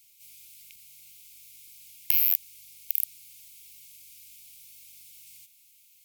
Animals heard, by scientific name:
Isophya tosevski